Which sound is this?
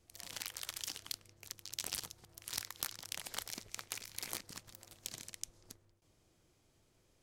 open paper Twix
You are hearing a movement of the paper from Twix chocolate when it is openned.
UPF-CS12, chocolate